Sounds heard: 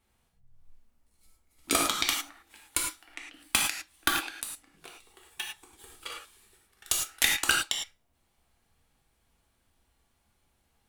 crushing